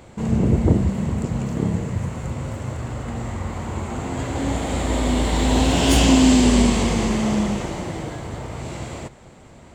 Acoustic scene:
street